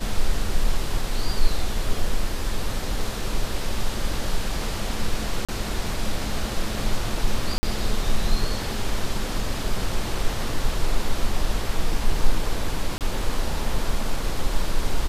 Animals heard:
Eastern Wood pewee